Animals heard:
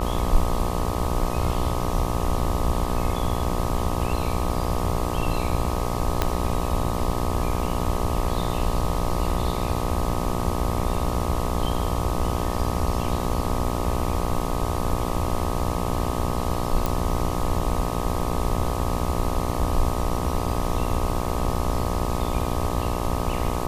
Black-throated Green Warbler, Red-eyed Vireo